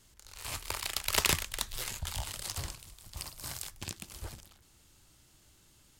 Multiple cracks 3
Some gruesome squelches, heavy impacts and random bits of foley that have been lying around.
blood, foley, gore, splat, vegtables, violent